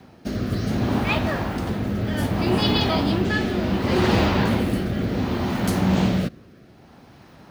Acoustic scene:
park